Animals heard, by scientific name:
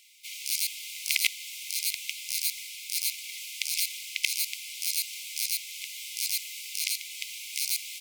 Incertana incerta